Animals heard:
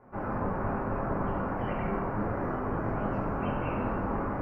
Common Bulbul